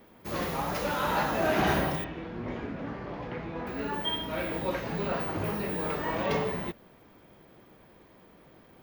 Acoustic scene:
cafe